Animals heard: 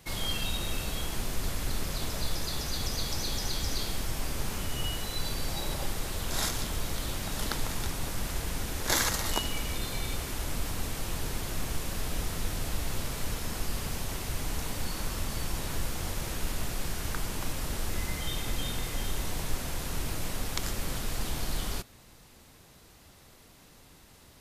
Black-throated Green Warbler, Hermit Thrush, Ovenbird